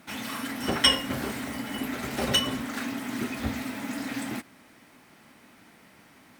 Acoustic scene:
kitchen